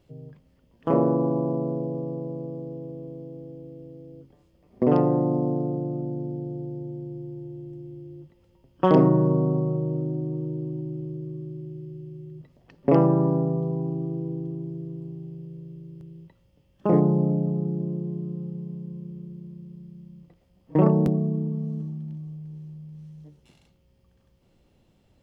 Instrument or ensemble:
electric guitar